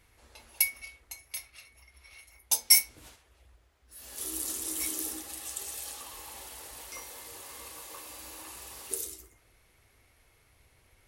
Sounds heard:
cutlery dishes, phone ringing, running water